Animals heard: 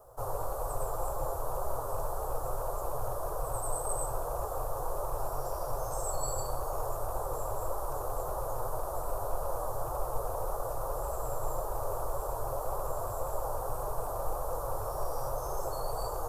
Black-throated Green Warbler, Golden-crowned Kinglet